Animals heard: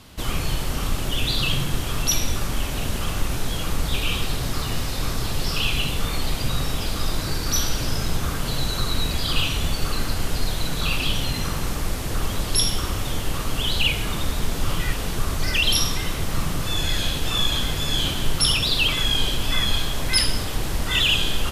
American Crow, Blue Jay, Downy Woodpecker, Red-eyed Vireo, Winter Wren